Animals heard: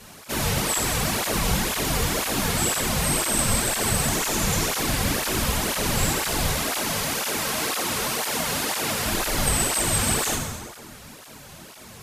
Golden-crowned Kinglet